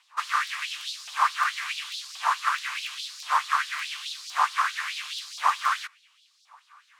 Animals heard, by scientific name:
Cyrtaspis scutata